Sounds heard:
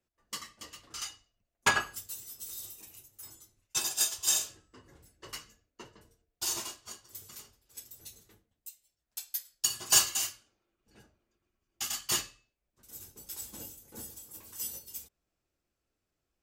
cutlery dishes